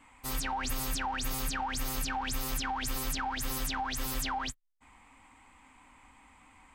110 BPM, C Notes, Middle C, with a 1/4 wobble, half as Sine, half as Sawtooth descending, with random sounds and filters. Compressed a bit to give ti the full sound. Useful for games or music.
1-shot, processed, LFO, synthesizer, wobble, notes, porn-core, wah, electronic, synthetic, Industrial, digital, techno, bass, dubstep, synth